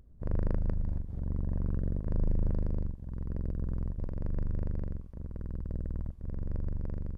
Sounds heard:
purr, cat, domestic animals and pets, animal